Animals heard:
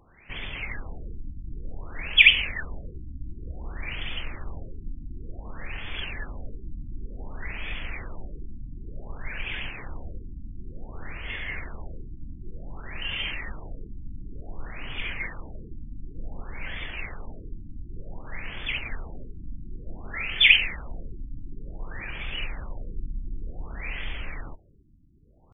Black-throated Blue Warbler, Chestnut-sided Warbler, Eastern Wood pewee, Ovenbird, Red-eyed Vireo, Wood Thrush